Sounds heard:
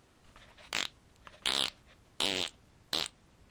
fart